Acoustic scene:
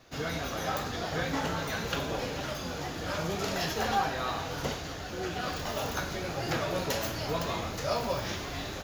crowded indoor